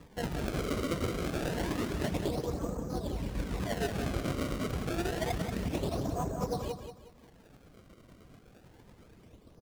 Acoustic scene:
subway